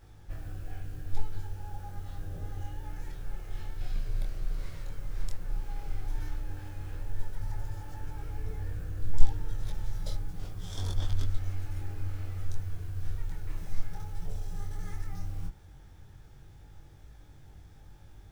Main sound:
mosquito